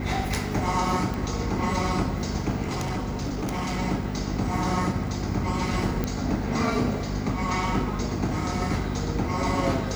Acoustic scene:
cafe